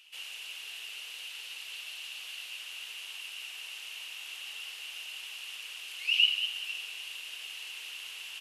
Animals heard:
Great Crested Flycatcher